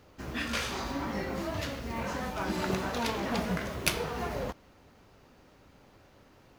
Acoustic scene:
crowded indoor